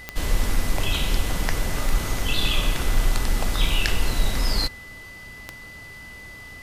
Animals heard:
Black-throated Blue Warbler, Red-eyed Vireo